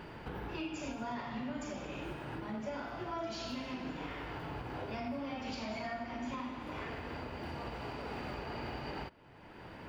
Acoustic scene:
subway station